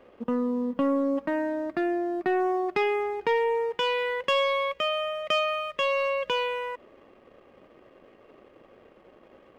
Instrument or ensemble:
electric guitar